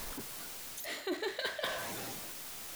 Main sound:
laughter